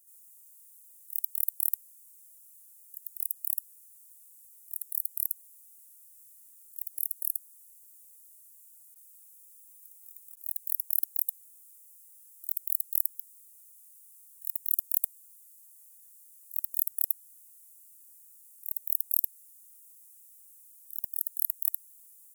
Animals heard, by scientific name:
Barbitistes yersini